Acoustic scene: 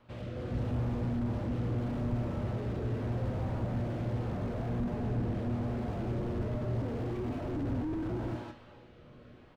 crowded indoor